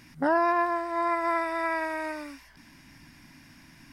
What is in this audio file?
Also known as rotom_scream02, this sound effect was recorded along with the first scream, but I never used this one myself.
cartoon, voice-acting, scream